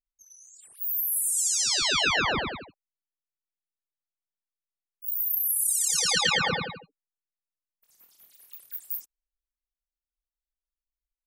I’m not sure what to call this certain sound but in a nut shell, this sound before the beep is the original sound that I created and the ones after the beep are remixes from filter, spectrum buffs and other effects. Created using Gold-Wave
sifi, machine, robotic, space, ascending, android, retro, teleport, descending